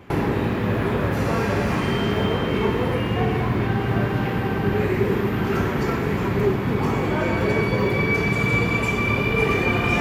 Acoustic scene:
subway station